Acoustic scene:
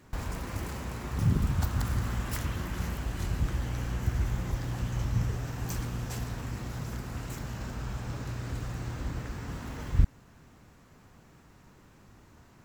residential area